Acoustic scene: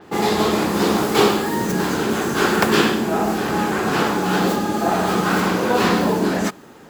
restaurant